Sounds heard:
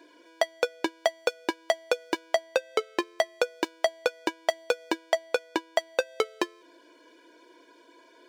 ringtone, telephone, alarm